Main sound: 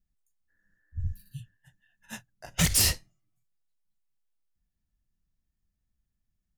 sneeze